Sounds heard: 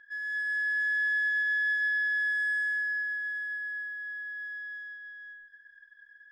wind instrument and woodwind instrument, musical instrument, music